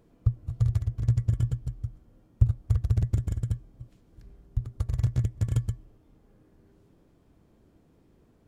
I scratch the microphone with my nails.